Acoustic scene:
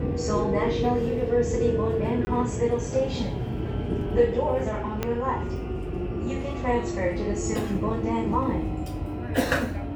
subway